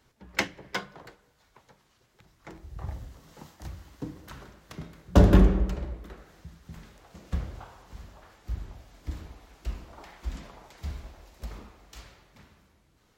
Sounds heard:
door open close, footsteps